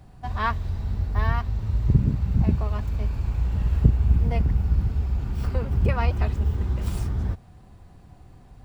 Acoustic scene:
car